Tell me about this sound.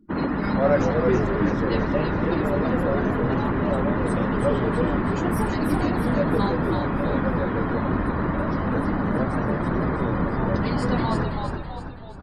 Underground funikuler ride amb inside, Istanbul Turkey
Underground funikuler ride amb recorded in Istanbul
Istanbul, train, inside, ride, city, tram, amb, Underground, metro, funikuler, Turkey